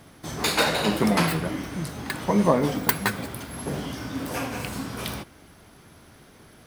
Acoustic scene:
restaurant